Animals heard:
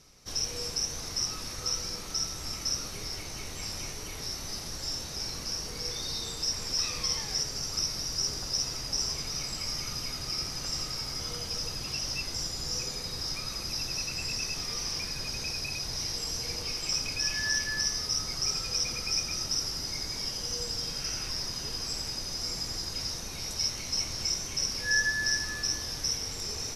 Amazonian Motmot, Black Caracara, Black-billed Thrush, Great Antshrike, Piratic Flycatcher, Undulated Tinamou, White-winged Becard